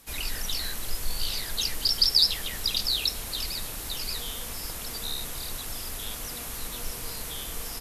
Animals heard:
Eurasian Skylark